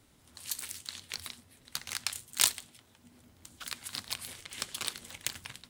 Pulling object (cord-cable) from a cardboard box
Pulling object (extension cord/cable) from a cardboard box, then handling the cord, a bit.
box, cardboard, cord, handling, pulling